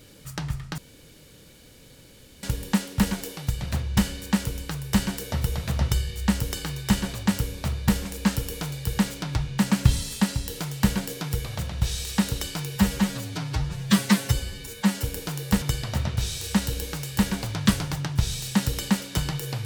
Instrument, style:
drum kit, latin